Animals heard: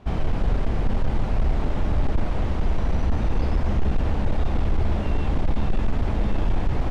Black-throated Green Warbler, Blue Jay